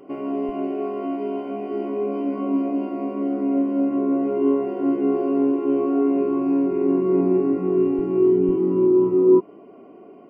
The gods' subtle symphony, resonating over power wires lazily slung beside crops of infinite shade, as cloud-peppered skies transform with their sentiment... or is it a heavenly survey of a lively night in the city... or a sunny suburban morning made audible... or the approaching evening twilight at the playground? Pair this aura with any atmosphere, and every second becomes profound. Fleeting moments emanate a palpable luminescence, saturating the environment in an ambiance unlike any other.
These tones were originally created by a guitar, then filtered through Paul's Extreme Sound Stretch (PaulXStretch).